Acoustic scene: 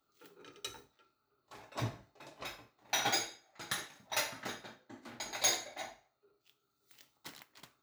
kitchen